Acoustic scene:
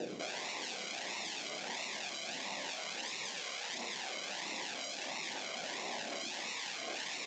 crowded indoor